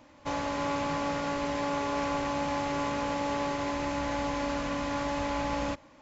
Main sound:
fan